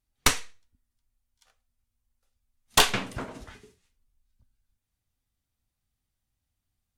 Foam Smash
A large piece of foam being smashed.